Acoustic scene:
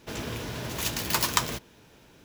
kitchen